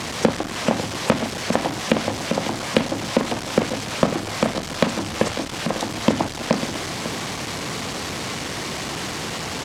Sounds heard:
run